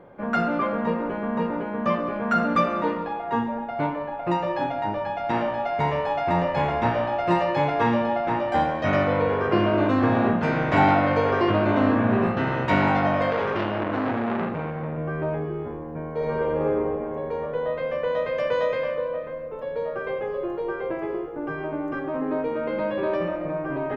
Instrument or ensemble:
solo piano